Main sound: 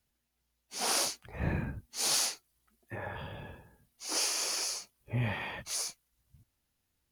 sniff